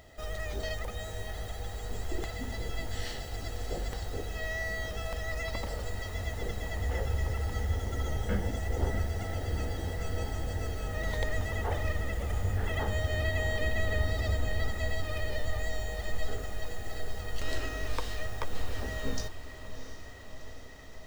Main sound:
mosquito